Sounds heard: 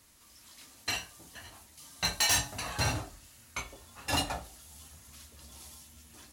cutlery dishes, phone ringing, running water